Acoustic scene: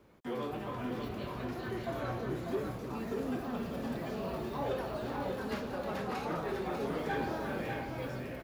restaurant